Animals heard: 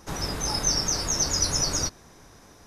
Golden-faced Tyrannulet, Slate-throated Redstart